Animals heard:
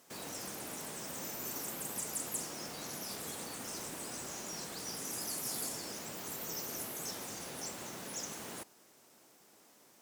Black-and-white Warbler, Chestnut-sided Warbler, Ovenbird, Red-eyed Vireo, Rose-breasted Grosbeak